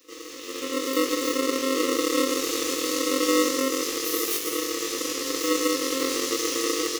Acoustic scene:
street